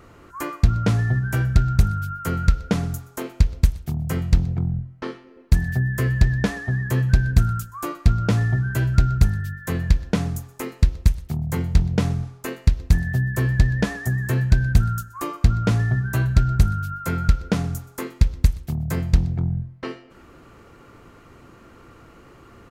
Reggae Whistle With Me
Hey! Just made another lil' music! This time it's a happy and chill Reggae!
Used FL Studio 10.
Rhythm inspired by Inhale Exhale Ft. Protoje!